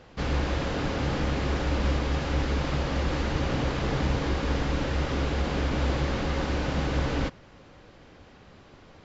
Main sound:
fan